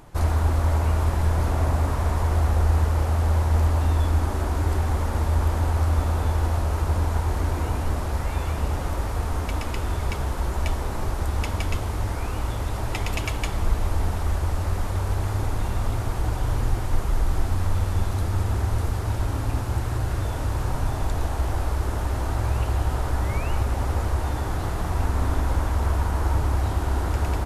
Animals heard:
Northern Cardinal